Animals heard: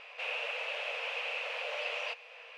Nashville Warbler, Red-eyed Vireo